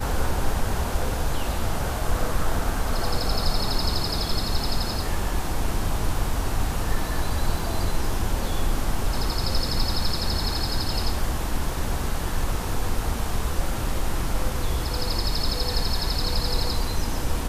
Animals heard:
Blue-headed Vireo, Dark-eyed Junco, Yellow-rumped Warbler